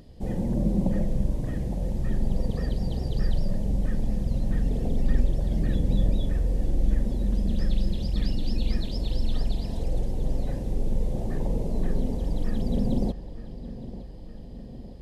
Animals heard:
Erckel's Francolin, Hawaii Amakihi